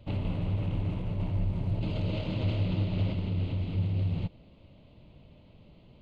Guitar being routed through multiple chains of fx.
Pitchshifters, delays, reverbs and compression.